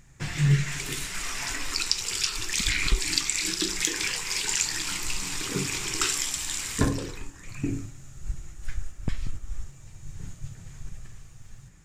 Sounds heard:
running water, toilet flushing